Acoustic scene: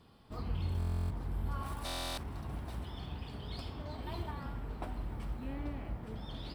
park